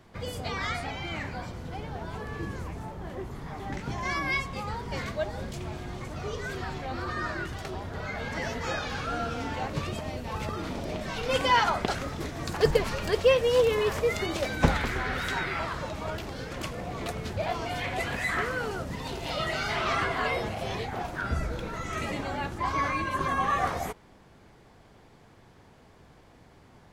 kids playing and parents chatting in the playground after elementary school
kids, conversation